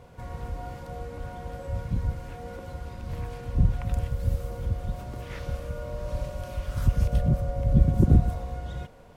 Field recording of last bit of tornado warning test on University of Central Arkansas campus, Conway. Occurs every Wednesday at noon. Mono recording.